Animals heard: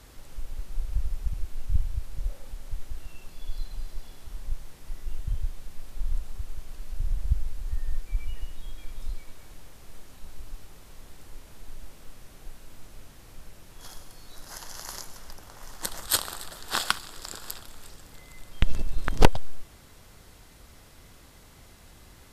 Hermit Thrush